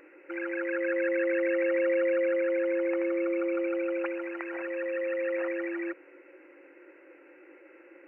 Jamming signal in short wave as heard in a Kenwood TS-950sdx receiver - USB mode / 2,7 KHz. BW.
Communications, Jamming, Short-Wave, Radio, Signal